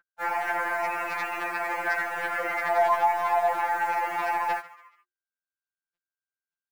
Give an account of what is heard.
Applause, huge, thunderous
An amalgamation of several other applause tracks to give the impression of a much bigger audience going crazy with cheering and some foot stamping.
Recorded on Marantz PMD661 with Rode NTG-2
applause, audience, enthusiastic, huge, people, thunderous